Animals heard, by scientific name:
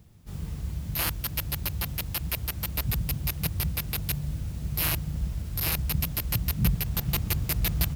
Kikihia muta